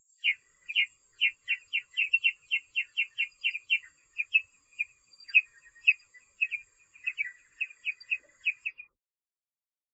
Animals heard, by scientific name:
Boana bischoffi, Sphaenorhynchus surdus